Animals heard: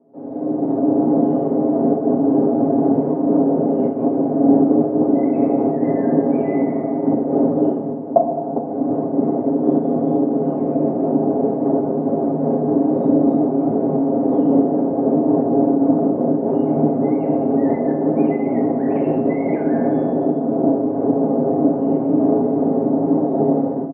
Black-throated Green Warbler, Blue-headed Vireo, Rose-breasted Grosbeak